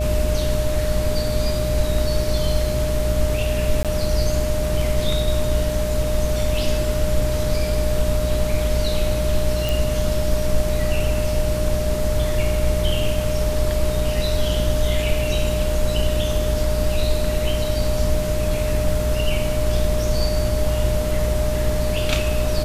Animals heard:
Black-throated Green Warbler, Blackburnian Warbler, Red-eyed Vireo